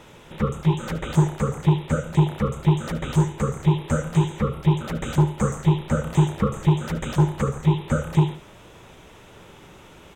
Copyc4t mello00+rhythm00A
120bpm, image-to-sound, picture-to-sound, loopable, seamless-loop, loop, dare-26, Reason